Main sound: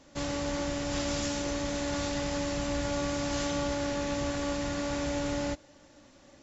fan